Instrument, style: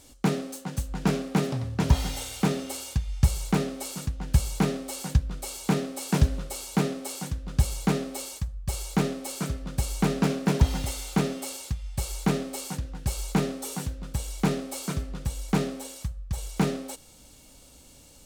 drum kit, jazz